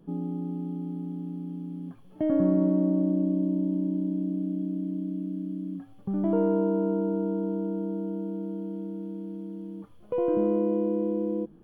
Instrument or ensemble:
electric guitar